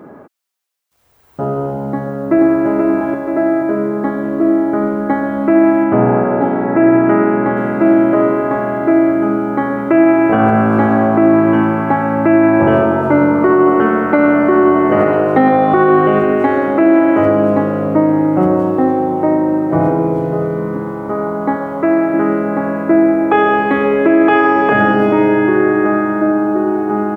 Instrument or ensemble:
solo piano